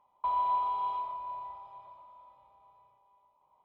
a dark bell sound
effect, industrial